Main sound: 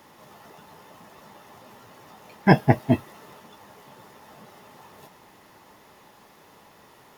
laughter